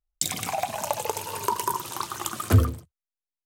2. filling up water can
filling up a steel water can